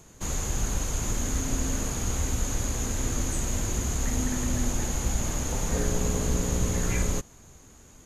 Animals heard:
Long-tailed Manakin, Tennessee Warbler